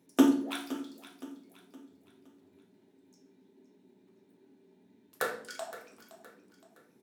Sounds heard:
splash and splatter, liquid